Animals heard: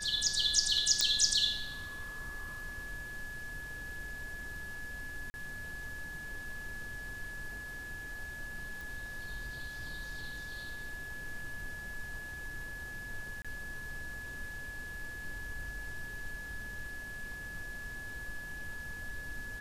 Hairy Woodpecker, Ovenbird